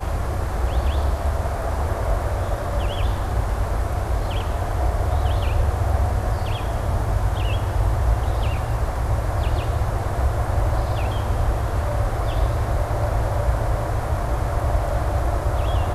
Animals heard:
Red-eyed Vireo